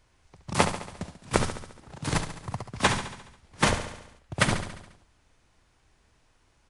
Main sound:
footsteps